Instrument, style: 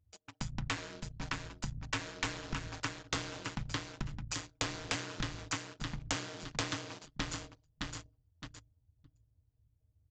drum kit, funk